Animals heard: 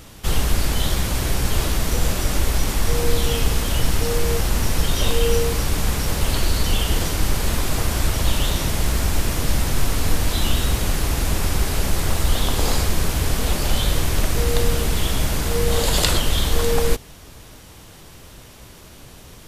Mourning Dove, Red-eyed Vireo